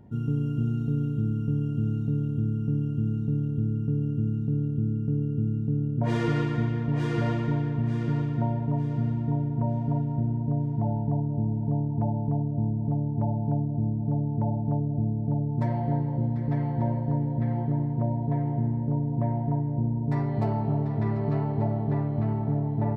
Extract of "Sweetness dark" Ambience track.
Synths:Ableton live,kontakt,Silenth1,Radium.